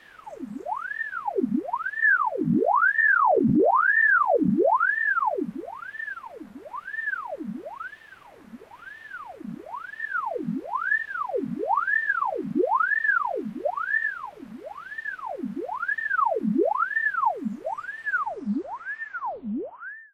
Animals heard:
Blackburnian Warbler